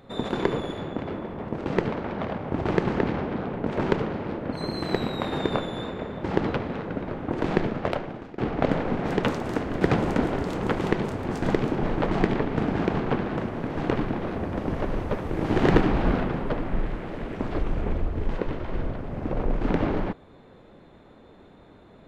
New Years Eve Oslo 2008:9
Fireworks "New Years Eve" Silence 4.33
2009, a, eve, h4, made, new, recorder, recording, year, zoom